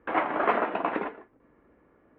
aluminum cans rattled in a metal pot